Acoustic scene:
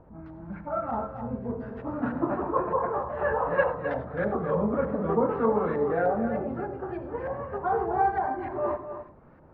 elevator